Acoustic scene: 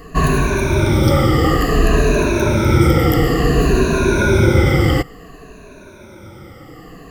subway